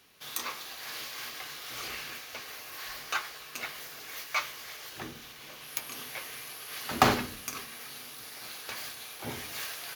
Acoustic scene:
kitchen